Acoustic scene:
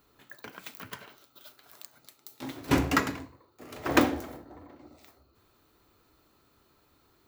kitchen